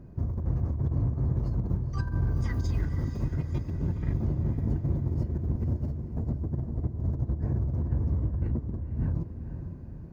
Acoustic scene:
car